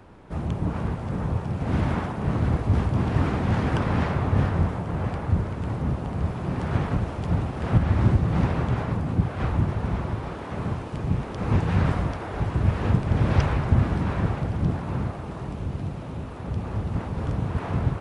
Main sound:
rain